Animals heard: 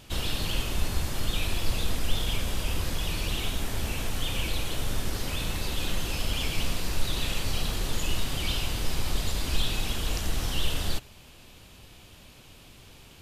Red-eyed Vireo